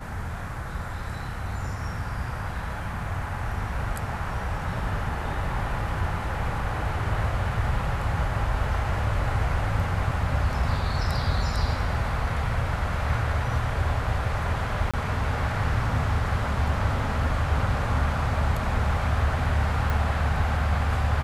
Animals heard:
Common Yellowthroat, Song Sparrow